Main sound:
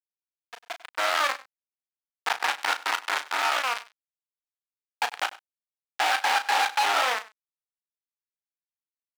throat clearing